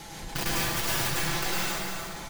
Metal scrape and slide
cloth, object, metal, fabric, swish